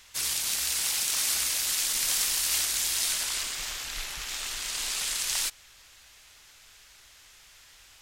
viaduct waterfall高架桥瀑布
rain, waterfall